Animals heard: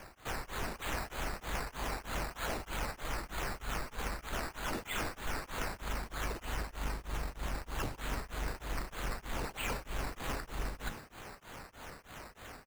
Chestnut-sided Warbler, Ovenbird, Red-eyed Vireo